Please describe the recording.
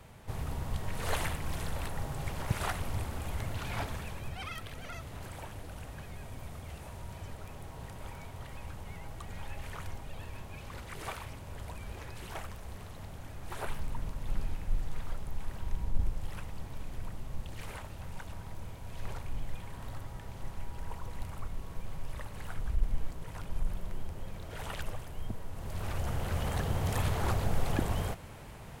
Sounds of Lakeside including water washing, wind, power boat, distant traffic, birds etc. Recorded at Angle Park - Chipping Norton Lake, Sydney Australia. Record Date: 06-FEBRUARY-2010